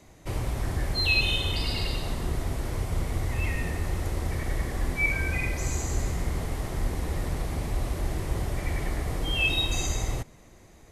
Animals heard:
Wood Thrush